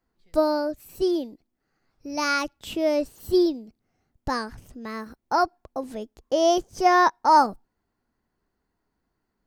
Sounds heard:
singing, human voice